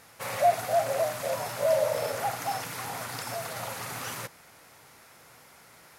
desert aviary01
Recorded at the Arizona Sonora Desert Museum. This is at the entrance to the Desert Aviary, with a small stream and many birds. The birds in this recording are: White-winged Dove, Inca Dove, Gila Woodpecker, Northern Cardinal, Great-tailed Grackle and Black-bellied Whistling-duck.
arizona, aviary, birds, desert, dove, field-recording, morning, stream, water, zoo